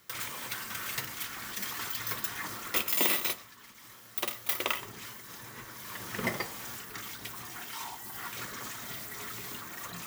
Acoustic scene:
kitchen